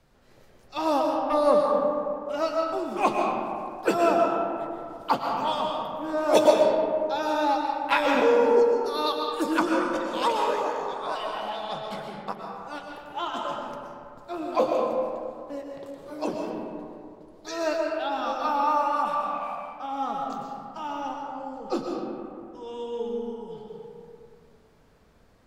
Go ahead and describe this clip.
2 men being hit ouch painful comic yelling beatdown
beatdown, hit, ouch